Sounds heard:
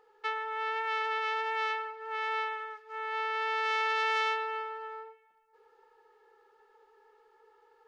trumpet, brass instrument, musical instrument, music